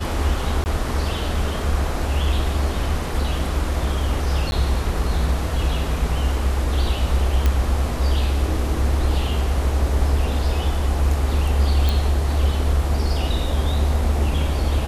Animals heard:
Red-eyed Vireo